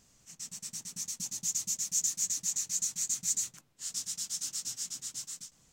Dedos deslizándose sobre papel